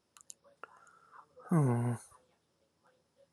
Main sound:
sigh